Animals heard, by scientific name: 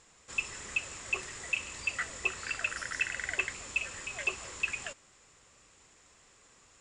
Boana bischoffi, Boana faber, Physalaemus cuvieri, Sphaenorhynchus surdus